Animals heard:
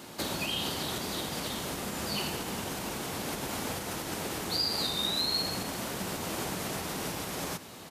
Black-throated Green Warbler, Blue-headed Vireo, Eastern Wood pewee, Ovenbird